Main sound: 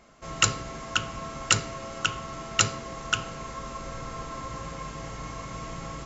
valve